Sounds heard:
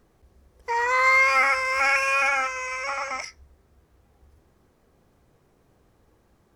meow, cat, domestic animals and pets, animal